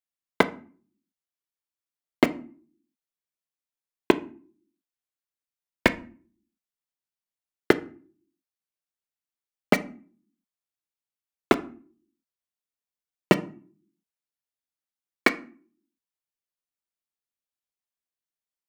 Pickaxe Striking Rock
A dual mono recording of a pickaxe striking a rock which is lying on soil, after 20s it strikes granite bedrock.. Rode NTG-2 > FEL battery pre-amp > Zoom H2 line in
dry, tool-steel, pickaxe, field-recording, rock, digging, mono, pickax, bedrock, granite